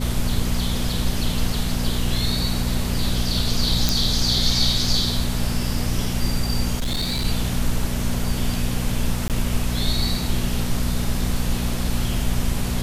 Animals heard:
Black-throated Green Warbler, Hermit Thrush, Ovenbird